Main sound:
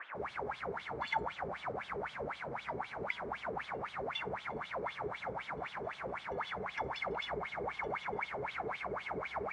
cowbell